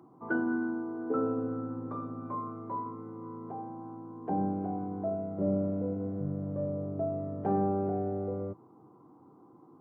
Messy Love Piano in G Major
cinematic, g, love, major, music, piano, soundtrack